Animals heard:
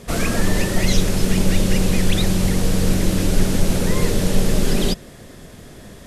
Chinese Hwamei, Hawaii Amakihi